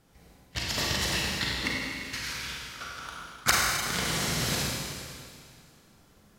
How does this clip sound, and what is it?
Lighting a match. Cleaned with floorfish.